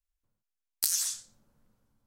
Electricity sounding with two magnetic rocks.
This sound is used in Brawlhalla on Legends (characters) Orion & Seven.